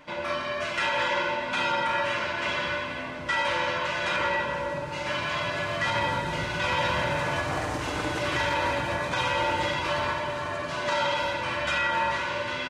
20090419.san.pedro.bells
The bells of San Pedro church, Seville. Shure WL183 into Fel preamp, Edirol R09 recorder
bells, church, field-recording, seville